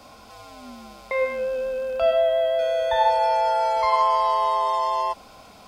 Boise, Idaho, has caught another signal, still believed to be a pause signal. This time more beautiful.If the signal really comes from Orion, then it was sent weeks ago!
alien, civilization, galactic, Orion, pause, signal, SPACE